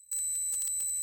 Experiments with noises Mandelbrot set generating function (z[n + 1] = z[n]^2 + c) modified to always converge by making absolute value stay below one by taking 1/z of the result if it's over 1.